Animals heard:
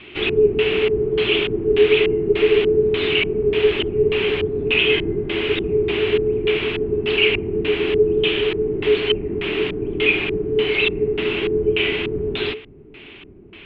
Red-eyed Vireo, Wood Thrush